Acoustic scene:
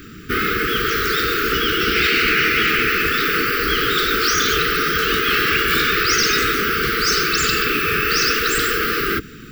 park